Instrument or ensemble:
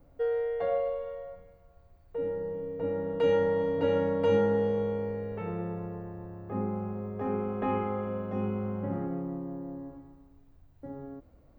solo piano